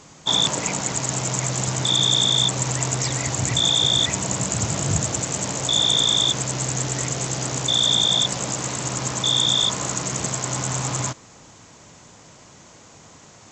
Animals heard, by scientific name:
Oecanthus pellucens